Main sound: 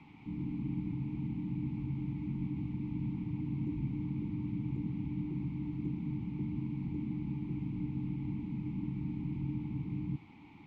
valve